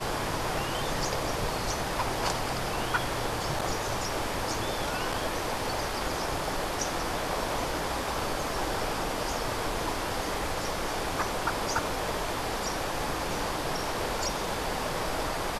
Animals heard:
Rufous-capped Warbler